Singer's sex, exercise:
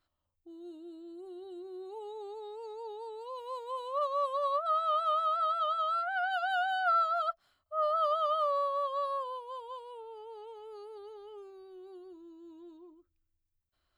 female, scales